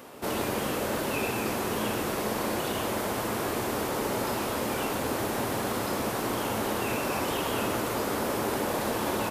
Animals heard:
American Robin, Black-throated Green Warbler, Red-eyed Vireo